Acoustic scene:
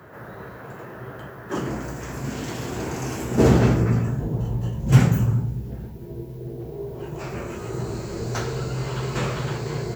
elevator